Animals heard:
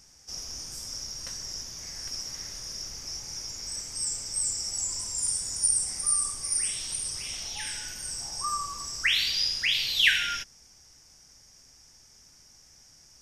Gray Antbird, Screaming Piha